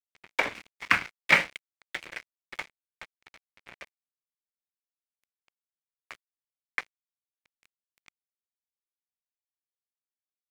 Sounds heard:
door open close, footsteps, keychain